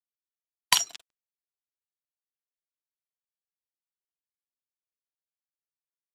Breaking Glass 06
break, breaking, glass, shards, shatter, smash